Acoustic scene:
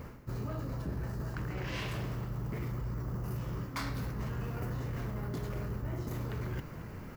crowded indoor